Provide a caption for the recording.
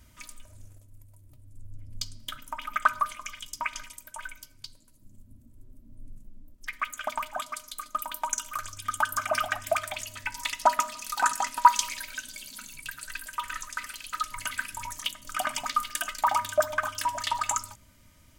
20190102 Spraying Water into the Toilet 04
Spraying Water into the Toilet
bathroom, plumbing, spray, toilet, water